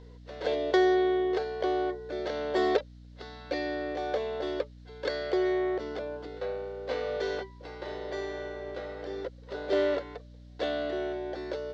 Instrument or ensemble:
acoustic guitar